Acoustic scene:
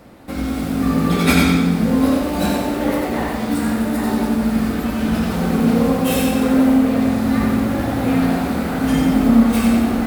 cafe